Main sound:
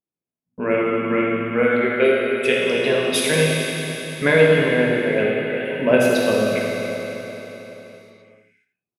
sigh